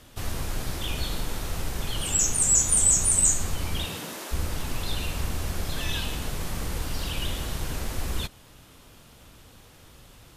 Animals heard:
Blackburnian Warbler, Red-eyed Vireo